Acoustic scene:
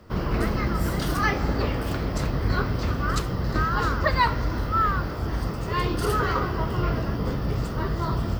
residential area